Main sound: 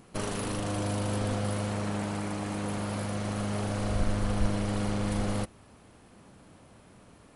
lawn mower